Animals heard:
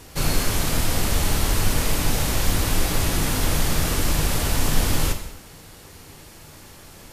Black-throated Green Warbler